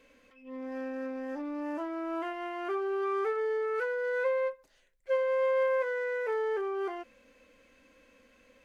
Flute - C major - legato-bad-tempo
Part of the Good-sounds dataset of monophonic instrumental sounds.
instrument::flute
note::C
good-sounds-id::7017
mode::major
Intentionally played as an example of legato-bad-tempo
Cmajor, good-sounds, neumann-U87, scale